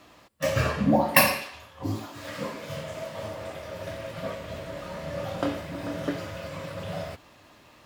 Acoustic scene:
restroom